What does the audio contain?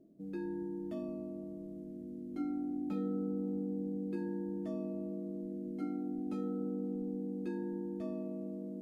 Crystal Bowls and Gong, short track
Set of crystal singing bowls mixing variance of notes with 30" diameter Zildjian gong. Recorded with Zoom H4N placed 6 feet at front center 1 foot from floor, bowls and gong set up in a semi-circle on floor.
ambient-music, relaxation, healing-music, meditation-music, gong, crystal-singing-bowls